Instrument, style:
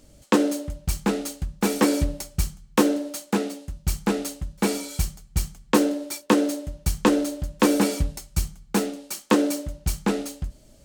drum kit, funk